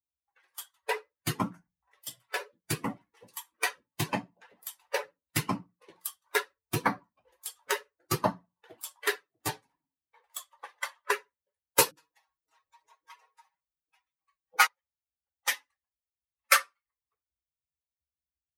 NERF GUN SHOOTING
Nerf N-Strike Maverick REV-6 getting charged and shot.
Recorded with Zoom H2. Edited with Audacity.